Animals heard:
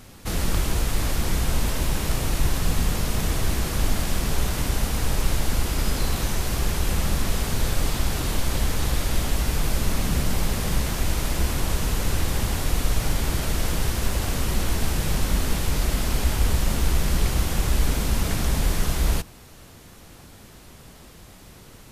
Black-throated Green Warbler